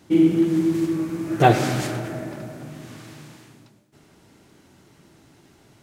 Voice reverbs. Primo EM172 capsules inside widscreens, FEL Microphone Amplifier BMA2, PCM-M10 recorder. Recorded inside an old cistern of the Regina Castle (Badajoz Province, S Spain)
basement, cave, cistern, dungeon, echo, field-recording, hall, male, reecho, reverb, reverberation, tunnel, underground, voice